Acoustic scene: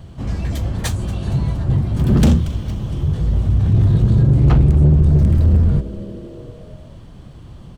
bus